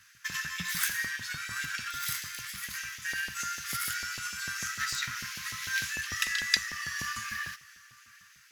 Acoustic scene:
restaurant